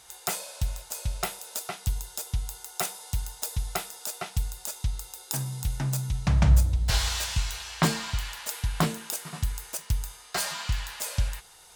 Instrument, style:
drum kit, latin